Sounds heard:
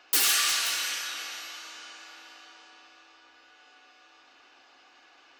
hi-hat, cymbal, percussion, musical instrument, music